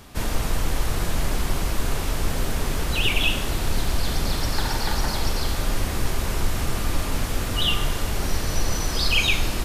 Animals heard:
Black-throated Green Warbler, Ovenbird, Red-eyed Vireo, Yellow-bellied Sapsucker